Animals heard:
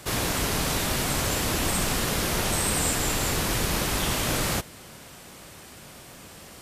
Golden-crowned Kinglet